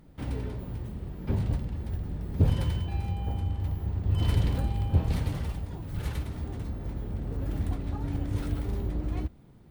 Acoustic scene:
bus